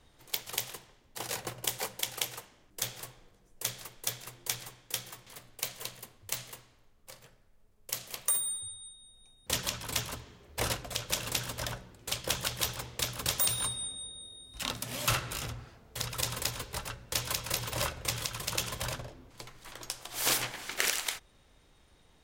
OLD Typewriter ALL
Old Typewriter: Scroll in the paper, typing, end line bell, Scroll out the paper
typing, Typewriter, Old